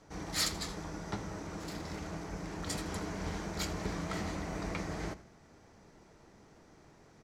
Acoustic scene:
kitchen